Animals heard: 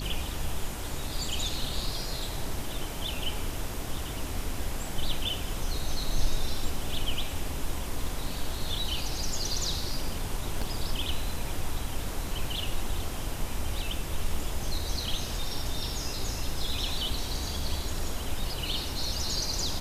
Black-capped Chickadee, Black-throated Blue Warbler, Chestnut-sided Warbler, Common Yellowthroat, Indigo Bunting, Red-eyed Vireo